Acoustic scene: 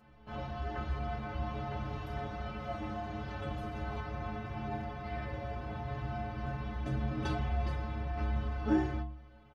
residential area